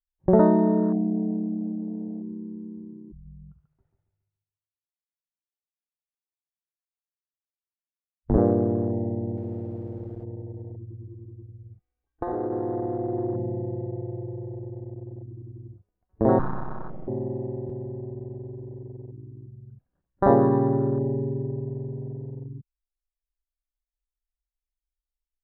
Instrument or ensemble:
electric guitar